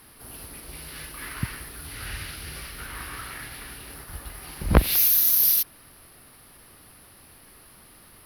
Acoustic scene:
restroom